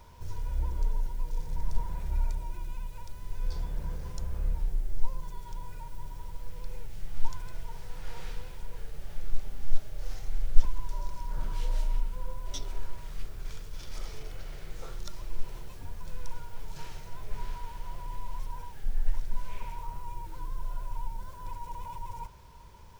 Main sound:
mosquito